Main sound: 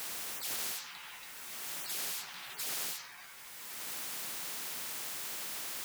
sniff